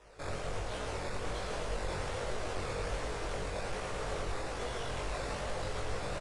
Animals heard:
Green-tailed Towhee, Mountain Chickadee